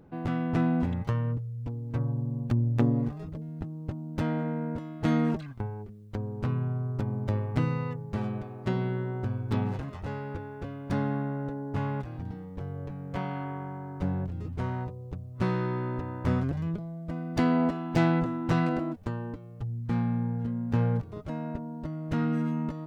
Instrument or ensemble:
acoustic guitar